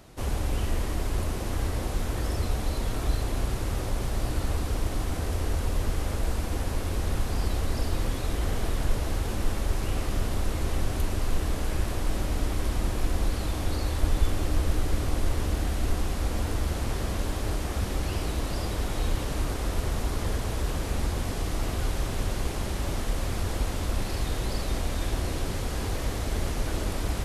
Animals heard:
Veery